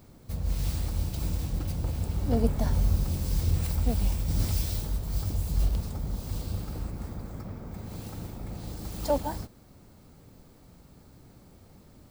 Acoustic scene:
car